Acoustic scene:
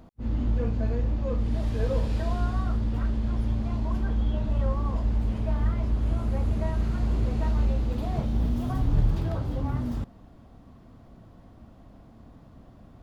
bus